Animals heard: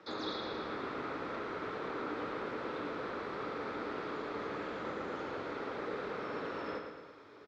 Black-throated Green Warbler, Northern Parula, Ovenbird